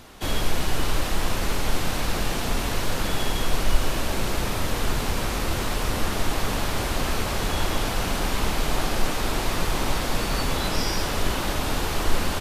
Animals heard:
Black-capped Chickadee, Black-throated Green Warbler